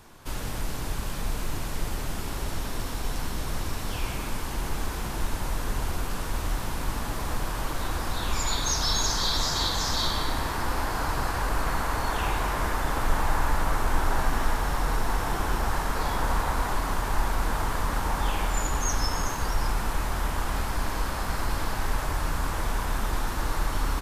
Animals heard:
Brown Creeper, Dark-eyed Junco, Ovenbird, Pine Warbler, Veery